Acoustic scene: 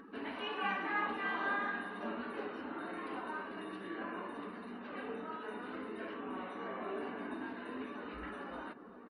cafe